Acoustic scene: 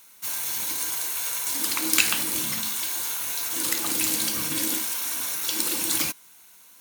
restroom